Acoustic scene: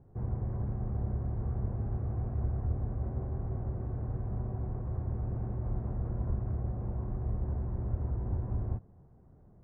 car